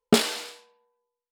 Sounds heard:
snare drum, drum, percussion, musical instrument, music